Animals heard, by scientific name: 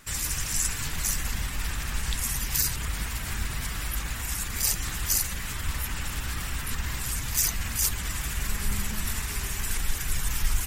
Chorthippus brunneus